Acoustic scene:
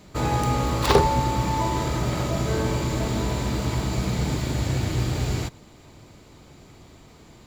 cafe